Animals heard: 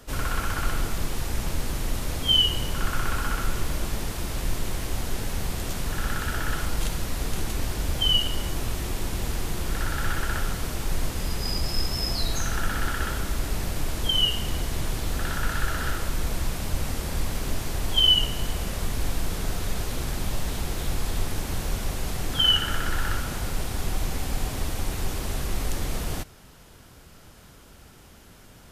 Black-throated Green Warbler, Downy Woodpecker, Hermit Thrush, Ovenbird